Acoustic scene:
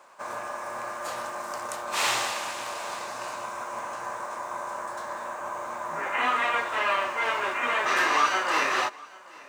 subway